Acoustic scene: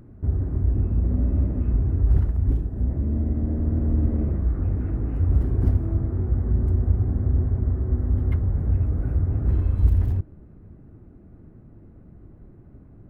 car